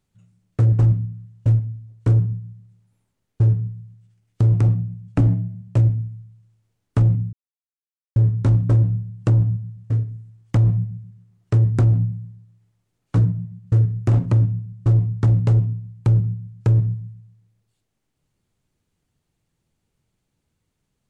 I needed a 17th century drummer. Sort of in the style of Evil Dead "Army of Darkness" but without all the surrounding noise. This is actually a Tanzanian drum (from the 1970's), recorded with a Zoom H2Next and post processed in Audacity. It is slightly pitched down and limited with Waves L1.